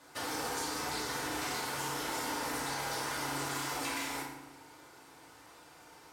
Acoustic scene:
restroom